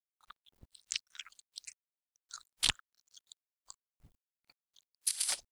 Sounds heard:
chewing and mastication